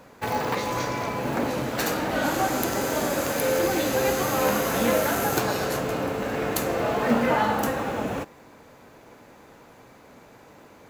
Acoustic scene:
cafe